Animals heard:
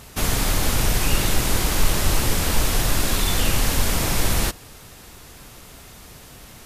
Blue-headed Vireo